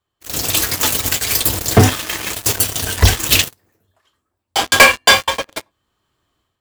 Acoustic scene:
kitchen